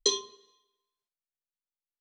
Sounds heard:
cowbell, bell